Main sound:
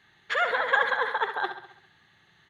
laughter